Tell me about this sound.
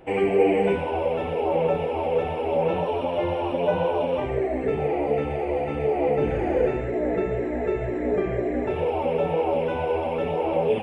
4 beats per measure bass voice with piano combo. Might be useful as music intro. Created with MU. Gently edited in Audacity.
loop, beat